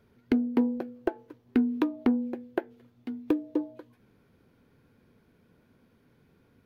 A common martillo variation influenced by some known bongoceros, notably Johnny "Dandy" Rodriguez